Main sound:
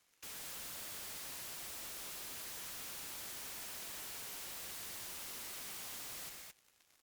slide rail